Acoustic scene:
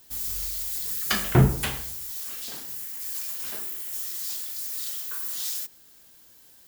restroom